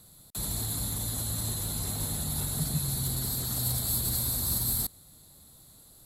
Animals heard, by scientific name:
Neocicada hieroglyphica